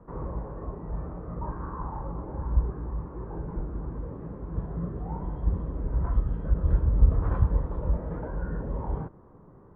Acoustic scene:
residential area